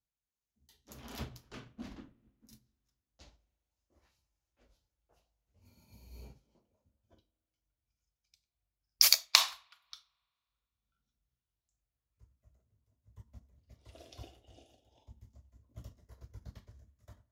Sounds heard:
footsteps, keyboard typing, window open close